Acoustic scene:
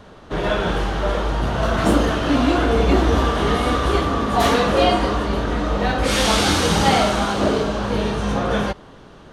cafe